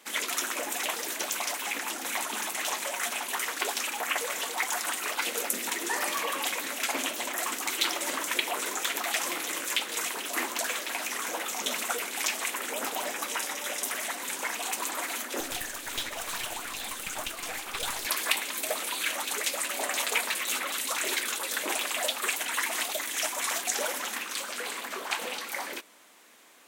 fuente.patio
sound of water falling in a silent courtyard. OKM Soundman > iRiver iHP120 /sonido de fuente en un patio silencioso